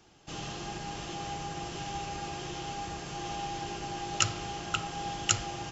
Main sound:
valve